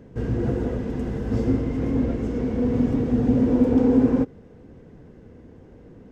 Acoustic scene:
subway